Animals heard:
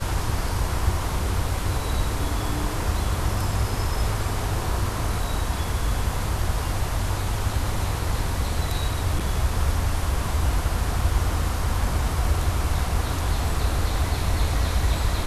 Black-capped Chickadee